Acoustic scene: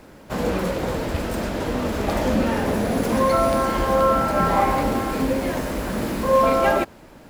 subway station